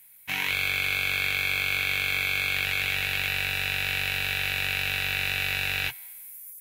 A battery power supply --> guitar pickups.